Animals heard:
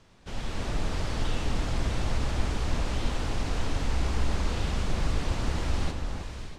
Red-eyed Vireo